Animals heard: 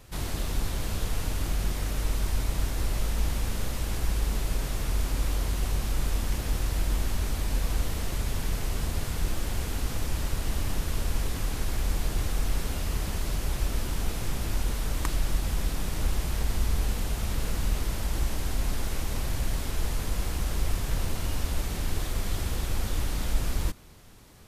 Ovenbird